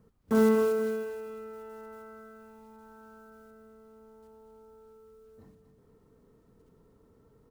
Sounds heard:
keyboard (musical), musical instrument, music